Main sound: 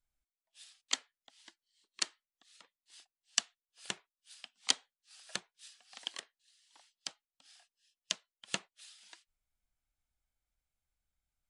vacuum cleaner